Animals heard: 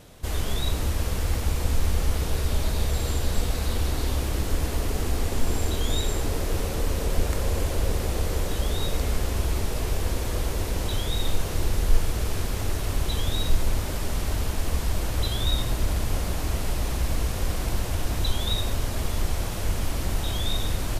Cedar Waxwing, Ovenbird, Yellow-bellied Flycatcher